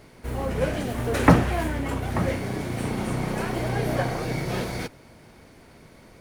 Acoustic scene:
cafe